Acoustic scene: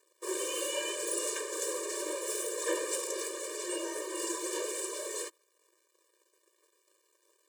crowded indoor